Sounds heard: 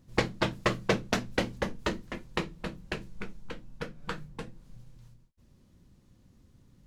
run